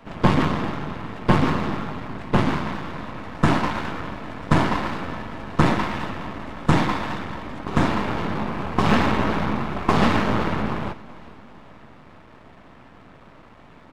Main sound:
hammer